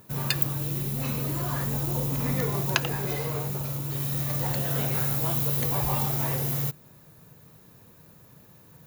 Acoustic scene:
restaurant